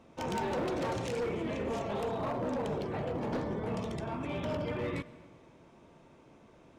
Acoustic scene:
cafe